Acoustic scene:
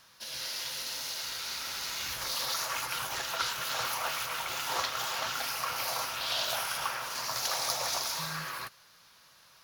kitchen